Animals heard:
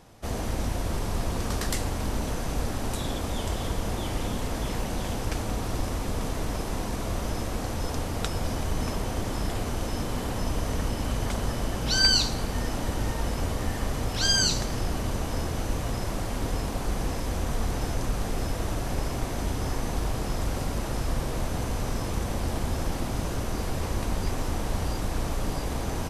Boat-billed Flycatcher, Great Kiskadee